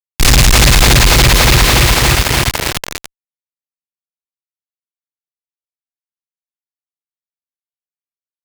a abstract explosion sound, with a repeating dissipating wave